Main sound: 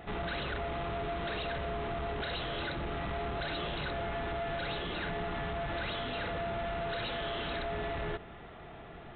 slide rail